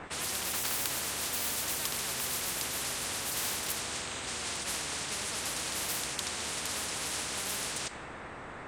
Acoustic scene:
restaurant